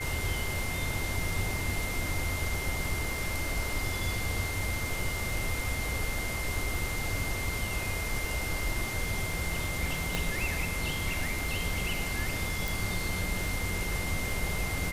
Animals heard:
Black-headed Grosbeak